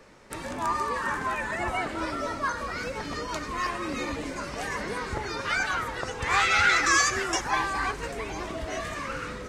201108 1433 FR Playground
Sitting near a playground on Sunday afternoon. (binaural, please use headset for 3D effect)
I made this recording while sitting on a bench, in a public garden, near à playground located in a suburb of Paris (France), during a surprisingly warm Sunday afternoon of November.
In theory, it should be lockdown in France, because of this covide-19 pandemic. But as you can hear, many kids were playing around...
At the beginning of the files, some boys are playing just on the left, with a radio-controlled car. A few meters on the right, two mothers are talking. Then, their children come to them to eat snakes. And in the background, many other kids are playing, running, cycling.
Recorded in November 2020 with an Olympus LS-P4 and Ohrwurm 3D binaural microphones.
Fade in/out and high pass filter at 60Hz -6dB/oct applied in Audacity.
France, binaural, kindergarten, play, voices, kids, running, scream, playground, screaming, games, shout, Sunday, afternoon, playing, field-recording, public-garden, ambience